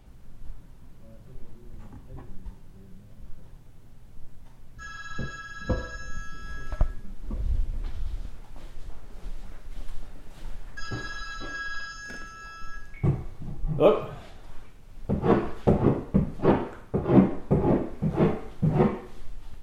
Wall scrapes int perspective BM.L
Metal tool scraping exterior wall, recorded from inside with a Zoom H4.
Field-recording, tool-scrape, Wall-scrape